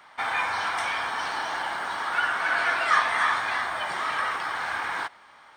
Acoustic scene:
residential area